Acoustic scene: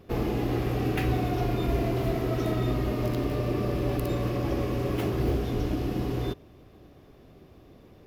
subway